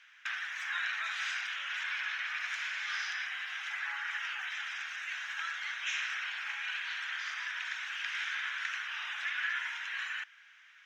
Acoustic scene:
crowded indoor